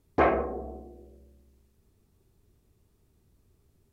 Beat on trash bucket (light & long)